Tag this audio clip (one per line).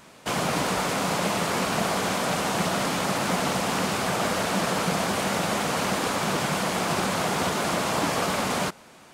Ambience
Background
Creek
Dam
Flow
Mortar
Nature
River
Splash
Stream
Water
Waterfall